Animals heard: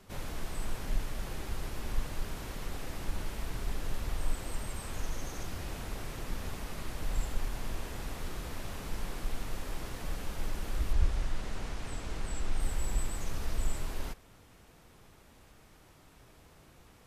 Golden-crowned Kinglet